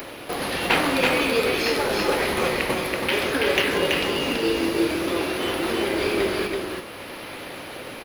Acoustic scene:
subway station